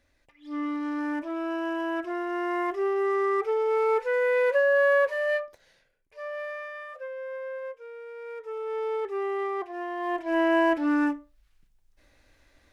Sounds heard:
wind instrument and woodwind instrument, musical instrument, music